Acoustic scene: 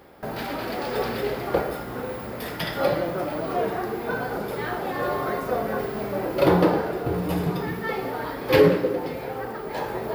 cafe